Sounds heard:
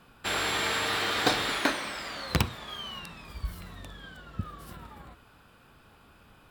vacuum cleaner